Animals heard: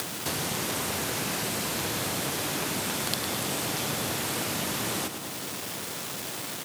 Winter Wren